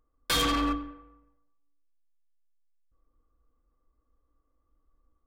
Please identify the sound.
A metallic hit sourced from my bed frame using an XY microphone then time-shifted with some heavy waveshape distortion. I primarily see this sound's application being quite appropriate for melee weapons...say a crowbar? I say this because it's what I used it for.